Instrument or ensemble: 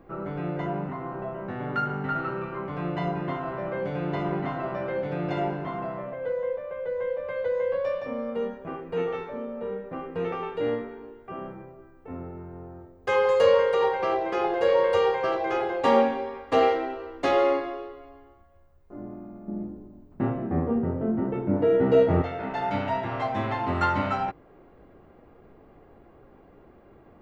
solo piano